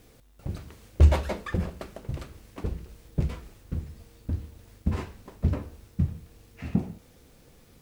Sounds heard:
walk and footsteps